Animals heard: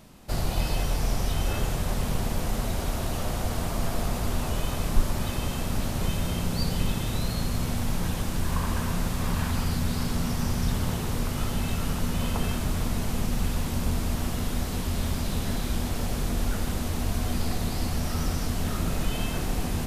American Crow, Eastern Wood pewee, Northern Parula, Ovenbird, Red-breasted Nuthatch